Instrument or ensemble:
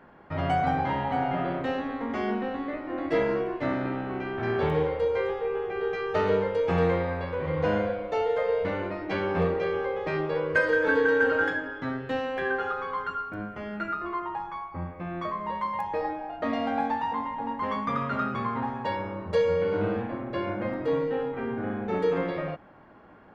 solo piano